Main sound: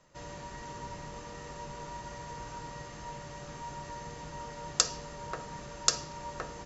valve